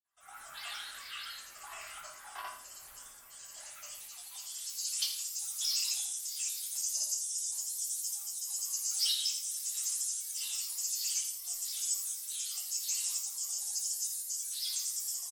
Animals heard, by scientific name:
Boana albopunctata, Boana lundii, Dendropsophus cruzi